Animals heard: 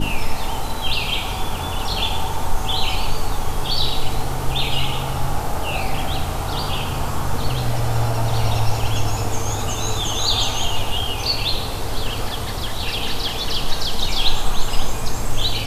American Robin, Black-and-white Warbler, Black-capped Chickadee, Eastern Wood pewee, Ovenbird, Red-eyed Vireo, Scarlet Tanager, Veery